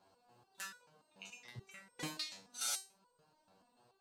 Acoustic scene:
restroom